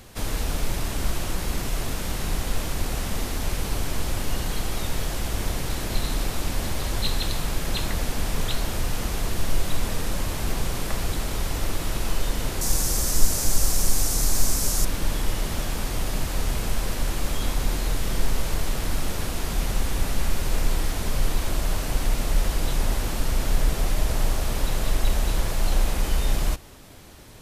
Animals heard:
Hermit Thrush, Red Crossbill